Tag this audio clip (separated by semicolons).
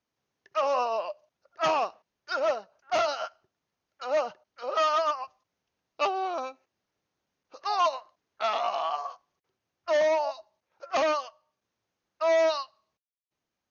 hurt; wounded; yell; man; male; warrior